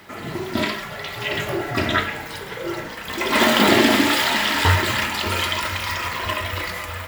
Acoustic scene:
restroom